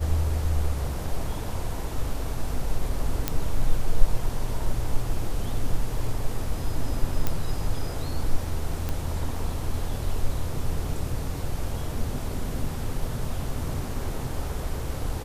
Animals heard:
Black-throated Green Warbler, Ovenbird